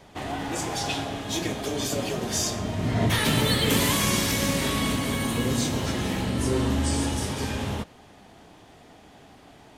Shinjuku - August 2016
Having a walk in Shinjuku
Recorded with a Zoom H6 in August 2016.
ambience, atmosphere, background, field-recording, Japan, music, people, Shinjuku, shops, soundscape, street